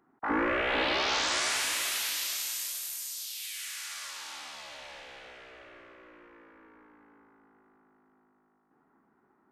supernova fx
sampled from supernova2 synth with hardware effect processing chain.
fx, synth